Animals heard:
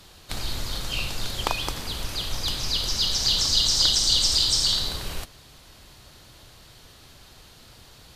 Ovenbird, Scarlet Tanager